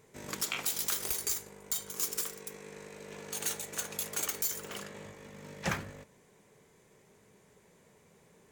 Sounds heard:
coffee machine, cutlery dishes, wardrobe drawer open close